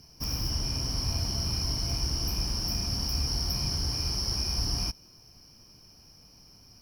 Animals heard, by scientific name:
Oecanthus fultoni